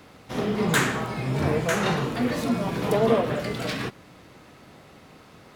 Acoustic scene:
crowded indoor